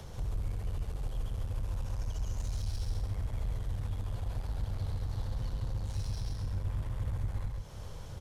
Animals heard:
Gray Catbird, Ovenbird